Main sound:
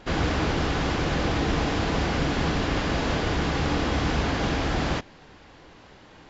fan